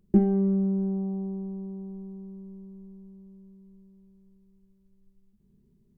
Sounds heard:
guitar, plucked string instrument, musical instrument, music